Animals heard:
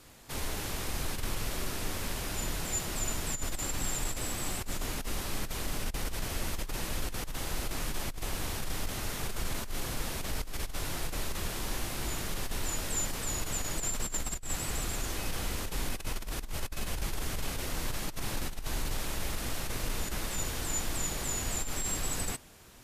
Golden-crowned Kinglet, Red-breasted Nuthatch